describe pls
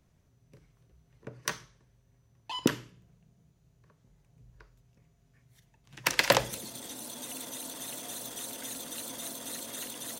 NAGRA IV Recorder
This is a recording of all the mechanical parts of a NAGRA IV audio recorder. Mechanical parts, sound of the magnetic tape ect...
Recorded with a Neumann TLM103